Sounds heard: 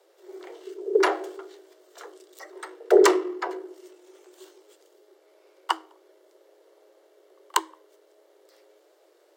door open close, footsteps, light switch